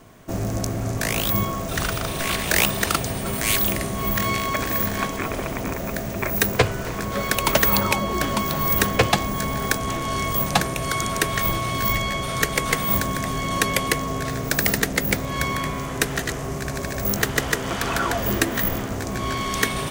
city lights playing cyber songs